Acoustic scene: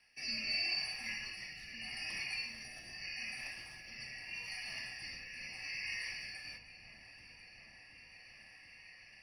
cafe